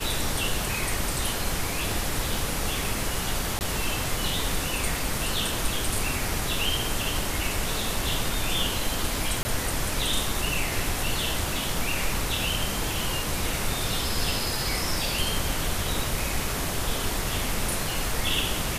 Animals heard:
Black-headed Grosbeak, Orange-crowned Warbler